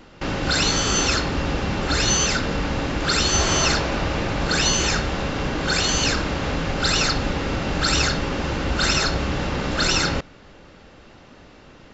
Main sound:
slide rail